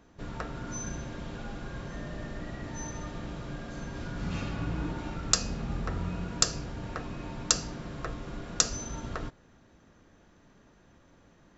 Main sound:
valve